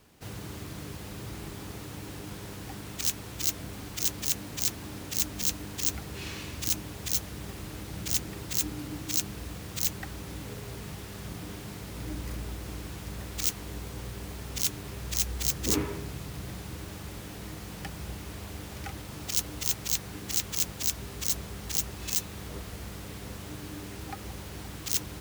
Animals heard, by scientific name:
Tessellana lagrecai